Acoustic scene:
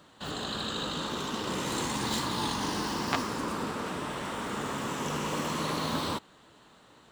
street